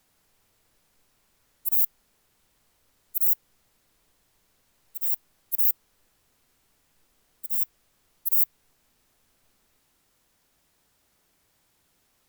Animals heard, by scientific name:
Ephippiger ephippiger